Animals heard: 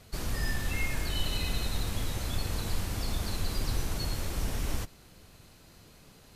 Hermit Thrush, Winter Wren